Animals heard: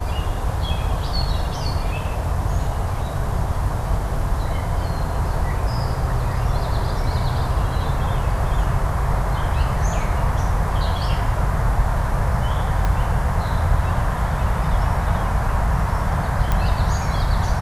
Gray Catbird